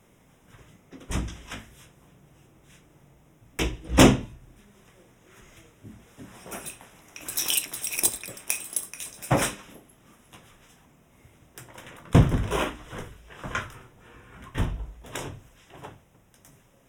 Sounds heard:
door open close, keychain, window open close